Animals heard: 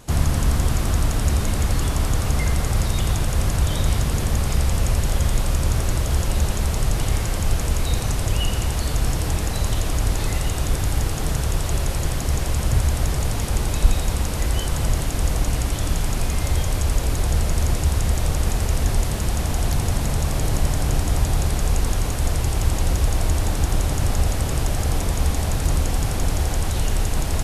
Gray Catbird